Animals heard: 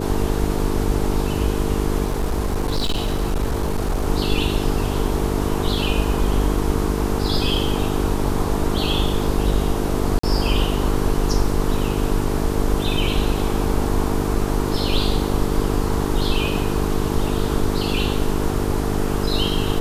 Red-eyed Vireo